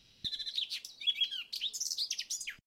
birds chirping in a forest
bird, bird-chirp, bird-chirping, birds, birdsong, field-recording, forest, forest-birds, nature